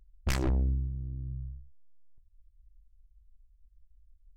A very mean synth bass. Lots of growl and a nice round tone for songs that need a strong bass.